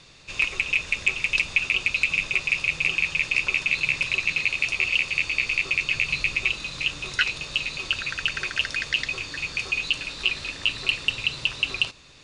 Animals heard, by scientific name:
Boana bischoffi, Boana faber, Elachistocleis bicolor, Sphaenorhynchus surdus